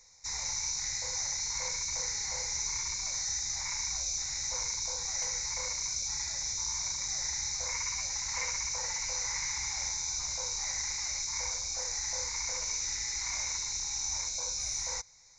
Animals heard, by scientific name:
Boana albopunctata, Boana lundii, Physalaemus cuvieri